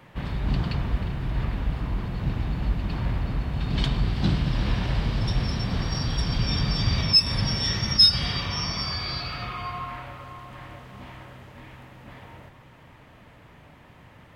Höyryveturi kulkee kaukana puuskuttaen. Lopussa pysähdys kiskot vinkuen. Ulko.
Paikka/Place: Suomi / Finland / Karjaa
Aika/Date: 1990